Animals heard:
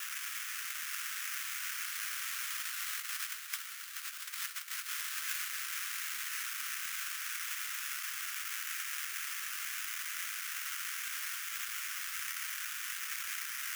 Common Yellowthroat, Gray Catbird, Song Sparrow